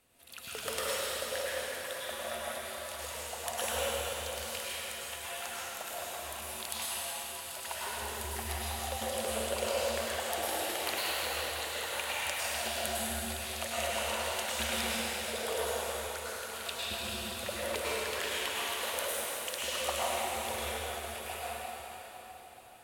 Irregular, Low Frequency Dropping Water
Single Small Fountain recording, with Zoom H4
splash, relaxing, fountain, relaxation, brook, trickle, trickling, flow, meditative, liquid, gurgling, creek, field-recording, ambient, flowing, shallow, water, waves, river, bubbling, babbling, nature, stream, gurgle